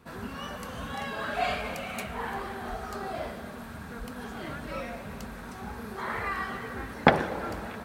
Halloween Ambience in Village
Field recording of trick or treaters in housing estate on Halloween, some fireworks in background, mostly people/children talking, very background-y.
ambient, background, children, crowd, field, firework, halloween, life, outdoors, people, real, talking, urban